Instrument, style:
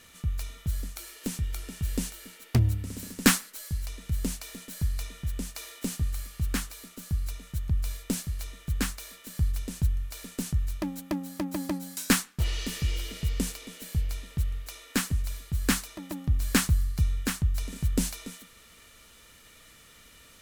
drum kit, afrocuban